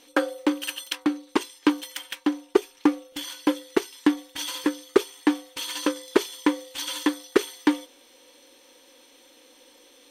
Rpeople Percussion3
Hand Percussion 3
drums, hand-percussion, rhythms